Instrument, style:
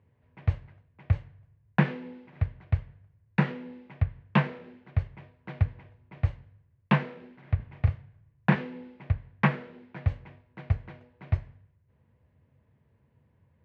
drum kit, hiphop